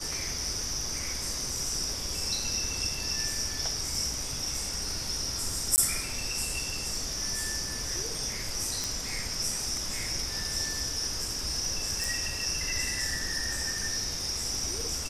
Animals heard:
Amazonian Motmot, Black-faced Antthrush, Collared Trogon, Gray Antbird, Little Tinamou